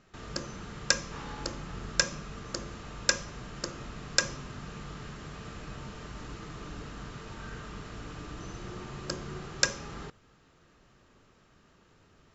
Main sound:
valve